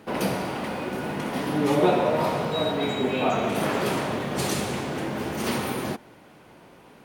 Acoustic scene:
subway station